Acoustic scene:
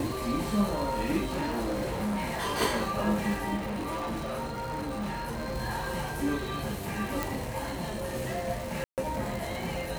cafe